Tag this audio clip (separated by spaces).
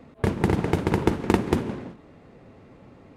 firecrackers bomb firework fire fire-works rockets